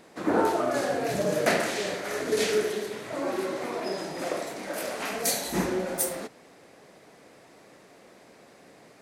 funduk washing cooking and trading medina marrakesh
This recording was made in Medina, Marrakesh in February 2014.
Binaural Microphone recording.
cooking, washing, Marrakesh, Medina, trading, Funduk